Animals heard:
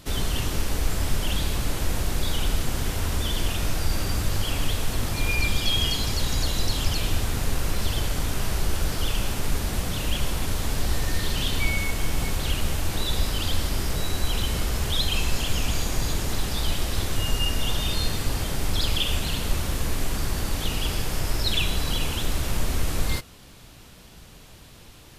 Black-throated Green Warbler, Hermit Thrush, Ovenbird, Red-eyed Vireo